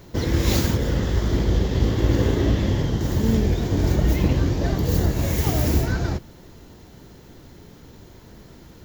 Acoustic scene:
residential area